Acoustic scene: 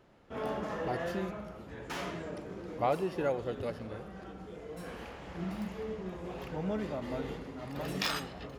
restaurant